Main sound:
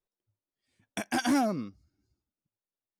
throat clearing